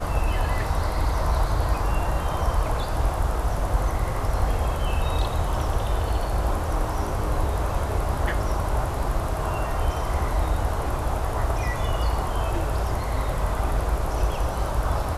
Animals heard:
Gray Catbird, Wood Thrush